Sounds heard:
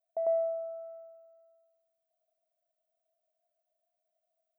piano, keyboard (musical), musical instrument, music